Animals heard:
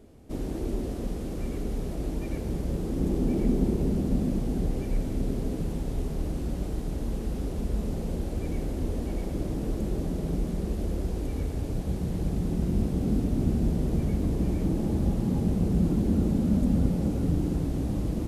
White-breasted Nuthatch